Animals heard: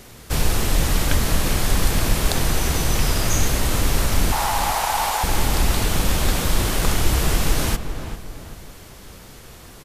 Black-throated Green Warbler